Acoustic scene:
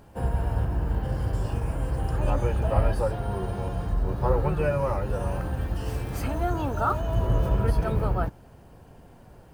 car